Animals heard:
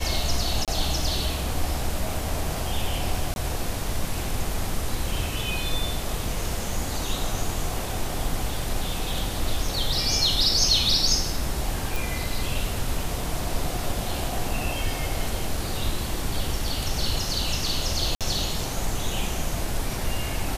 Black-and-white Warbler, Common Yellowthroat, Ovenbird, Red-eyed Vireo, Wood Thrush